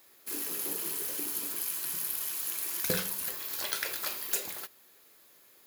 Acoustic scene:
restroom